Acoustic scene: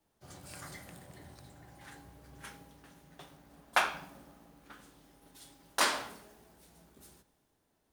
kitchen